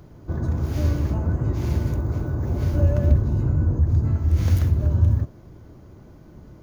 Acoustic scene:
car